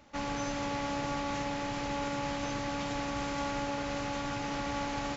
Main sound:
fan